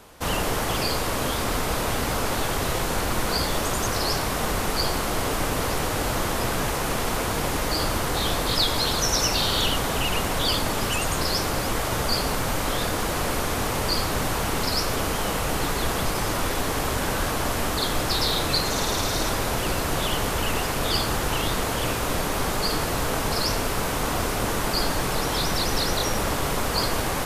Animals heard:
Dusky Flycatcher, Fox Sparrow, MacGillivray's Warbler, Mountain Chickadee, Western Tanager